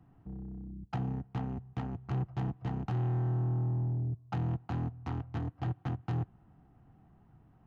bass guitar.skankified.